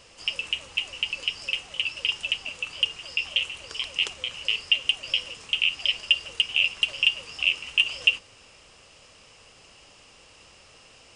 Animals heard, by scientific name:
Physalaemus cuvieri, Sphaenorhynchus surdus